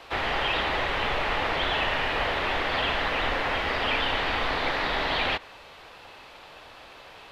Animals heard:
Ovenbird, Red-eyed Vireo